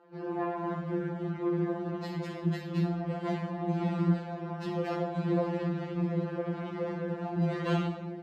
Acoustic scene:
cafe